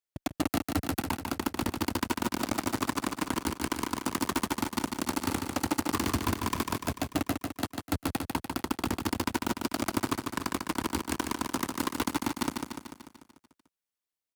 Shivering Teeth Sound. Live and cleaned up to give a comic but real sound. Enjoy
shivering, Teeth, clacking, chattering